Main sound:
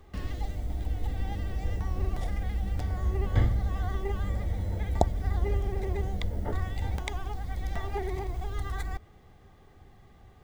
mosquito